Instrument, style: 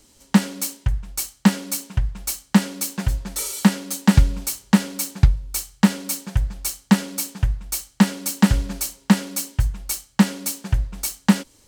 drum kit, jazz